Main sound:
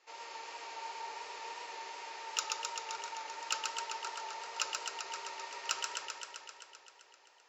valve